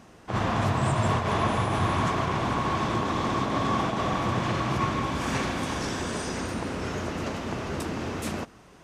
Street Noises Philip Glass Violin Concerto II
30 various sound files mixed together, produced by Stanislav Giliadov
concerto, glass, ii, noises, philip, street, violin